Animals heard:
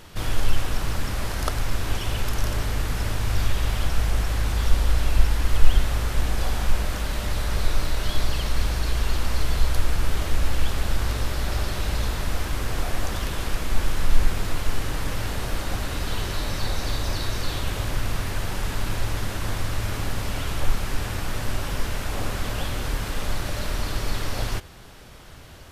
Ovenbird, Red-eyed Vireo